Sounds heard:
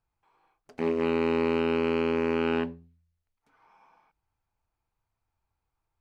wind instrument and woodwind instrument, musical instrument, music